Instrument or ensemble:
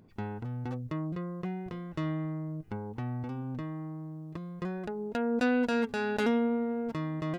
acoustic guitar